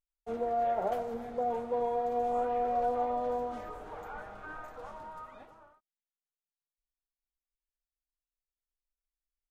Mosque Recorded in Marrakesh.
Recorded with a Sony PCM D50